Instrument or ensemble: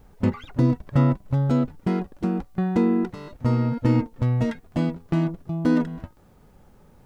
acoustic guitar